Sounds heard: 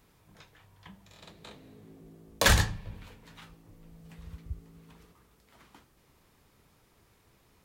door open close, footsteps